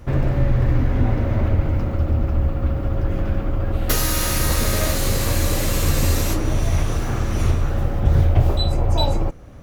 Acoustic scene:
bus